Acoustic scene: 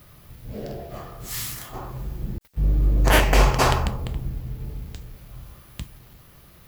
elevator